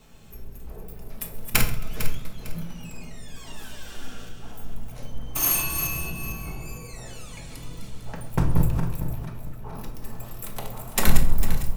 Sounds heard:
doorbell, door, domestic sounds and home sounds, alarm